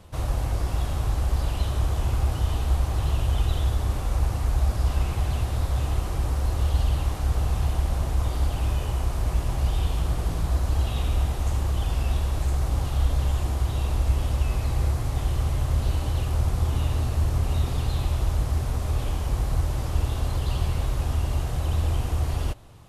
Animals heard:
Red-eyed Vireo